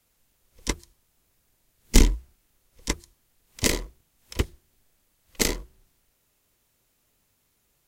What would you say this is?
indicator stalk
The sound of the indicator "stalk" being clicked. This is a single sound intended for use as foley in a larger soundfield - perhaps of a person driving a car around town. See also "trafficator_cabin" and "trafficator_close" for sounds of the warning ticker relay.